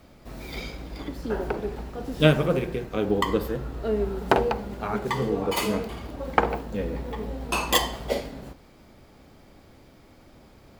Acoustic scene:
restaurant